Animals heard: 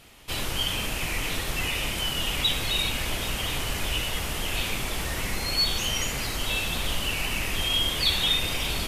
American Robin, Hermit Thrush